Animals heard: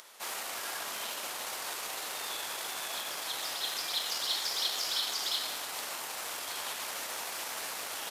Blue Jay, Ovenbird, Red-eyed Vireo